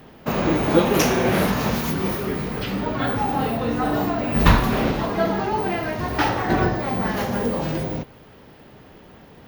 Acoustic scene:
cafe